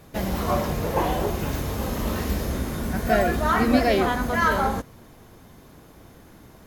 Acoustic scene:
subway station